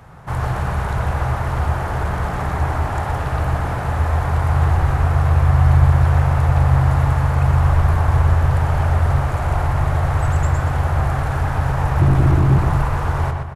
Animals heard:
Black-capped Chickadee